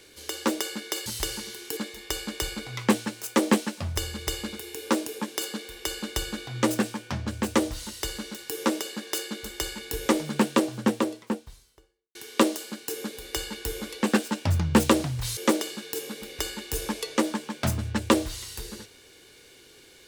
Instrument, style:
drum kit, afrocuban